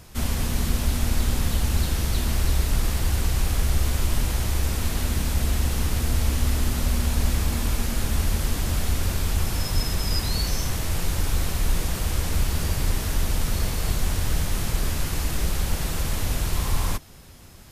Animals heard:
Black-throated Green Warbler, Hairy Woodpecker, Ovenbird